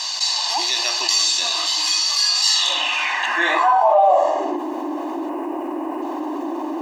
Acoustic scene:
restaurant